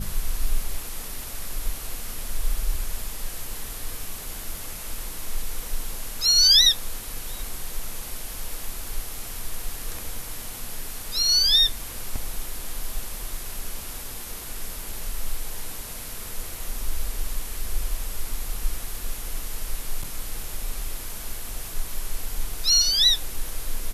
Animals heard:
Hawaii Amakihi